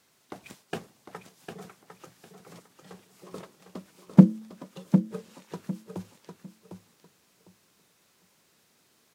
someone climbing a wood ladder up to a loft